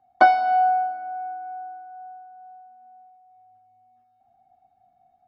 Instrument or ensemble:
dan tranh